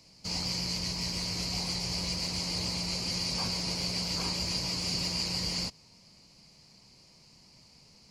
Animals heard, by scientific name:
Cicada orni